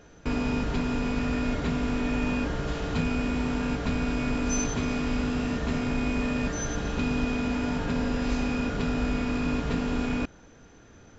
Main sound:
slide rail